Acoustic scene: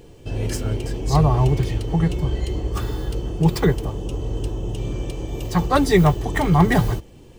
car